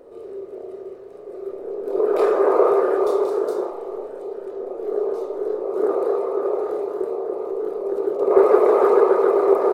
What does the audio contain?
Strange Space Sound
A long metal spring was glued onto a cardboard tube, and when whirled, it makes a very strange but interesting sound. A Zoom H6 recorder was used with the shotgun/pistol mic.